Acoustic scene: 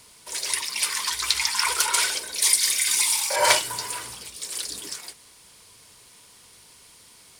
kitchen